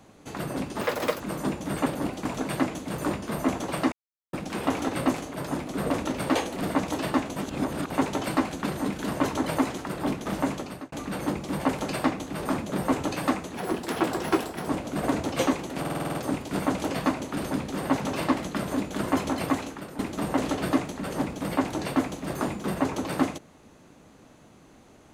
Wooden Gear inside of old Watermill
That sound was recorded in Mai 2016 inside an old watermill house in Bavaria, where the old waterwheel still drives a wooden gear with cogwheels. Originally that watermill had several purposes like hammering, sawing, pressing oil from different fruits or producing paper.
external, field-recording, stereo, recorder